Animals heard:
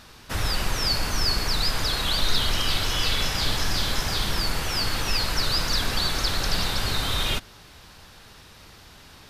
Louisiana Waterthrush, Ovenbird, Veery